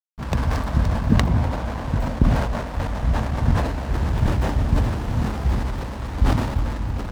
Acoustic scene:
street